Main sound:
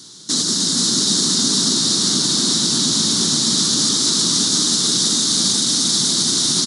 waves